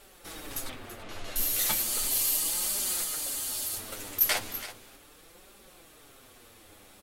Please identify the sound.
Usine-3-machines-récentes
Sounds recorded a few years ago in Le Mans. Semi automated line for car parts production.
mechanical, industrial, machinery, factory, plant, france, machine